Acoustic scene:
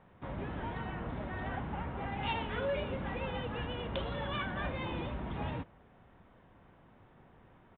park